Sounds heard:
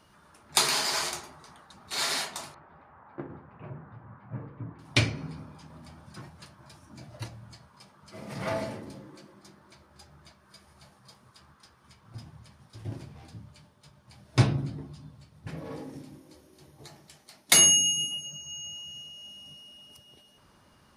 microwave